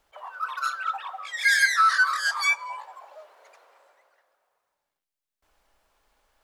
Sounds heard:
bird, wild animals, animal